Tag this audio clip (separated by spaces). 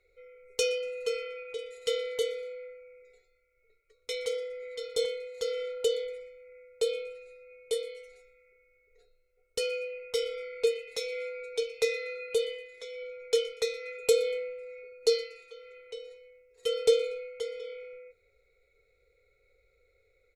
bell cow cowbell